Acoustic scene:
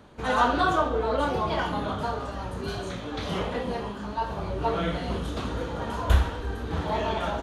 cafe